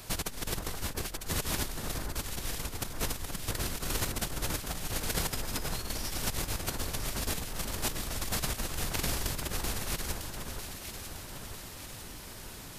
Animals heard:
Black-throated Green Warbler